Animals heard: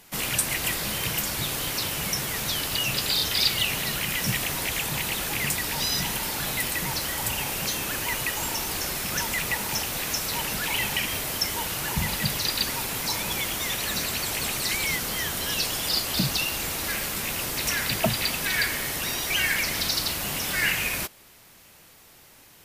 Ring-necked Dove